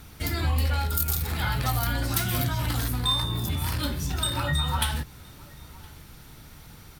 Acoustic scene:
crowded indoor